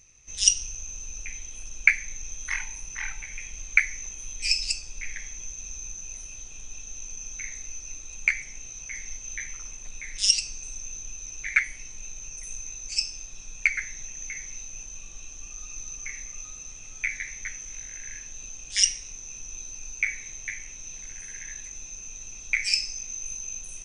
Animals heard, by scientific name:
Dendropsophus minutus, Pithecopus azureus